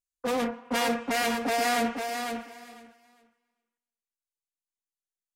VUVUZELA Sound
Sound of Vuvuzela
Vuvuzela, Recording